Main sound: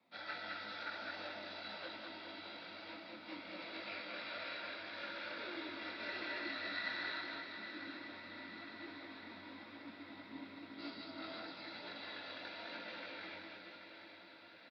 power saw